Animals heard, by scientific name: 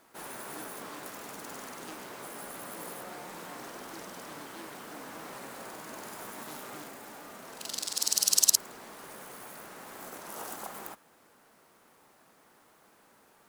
Chorthippus apicalis